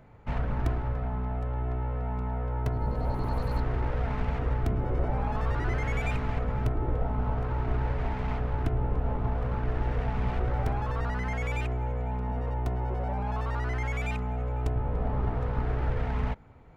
Space Ambience made in Reaper for a class assignment.
ambient, drone, sc-fi, space